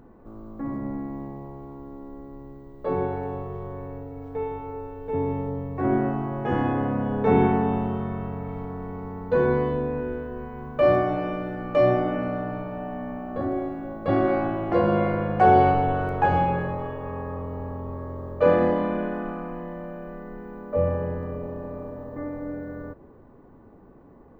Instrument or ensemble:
solo piano